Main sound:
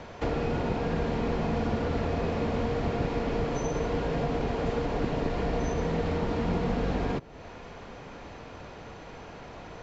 fan